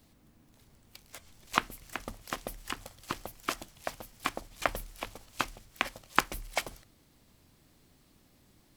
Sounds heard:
run